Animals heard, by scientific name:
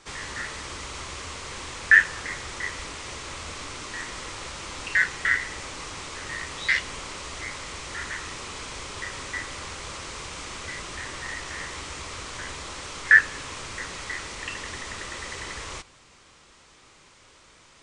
Boana bischoffi, Sphaenorhynchus surdus